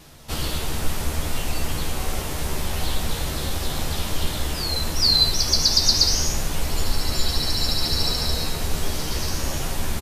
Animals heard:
Black-throated Blue Warbler, Blackburnian Warbler, Ovenbird, Pine Warbler, Red-eyed Vireo